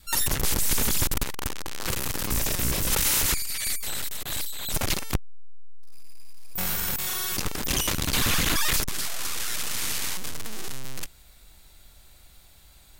ig4icd32
created by importing raw data into sony sound forge and then re-exporting as an audio file.
glitches, harsh